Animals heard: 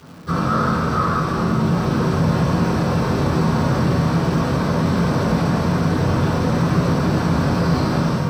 American Crow, Black-throated Blue Warbler